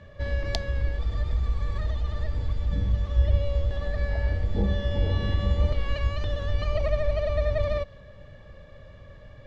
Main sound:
mosquito